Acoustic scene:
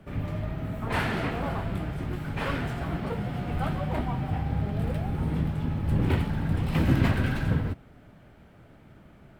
bus